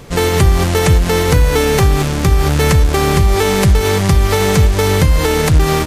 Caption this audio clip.
FL Amazing Melody Loop 3 Version2
amazing, tone, simple, fl, short, music, library, effect, cool, great